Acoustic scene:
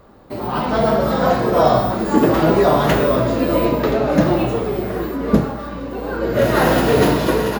cafe